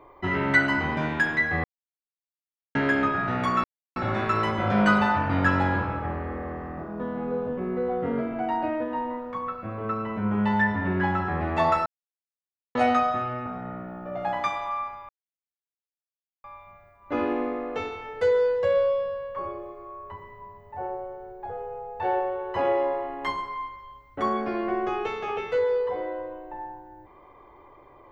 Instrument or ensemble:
solo piano